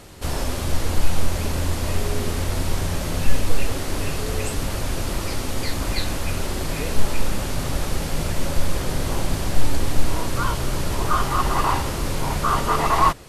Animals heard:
Colombian Chachalaca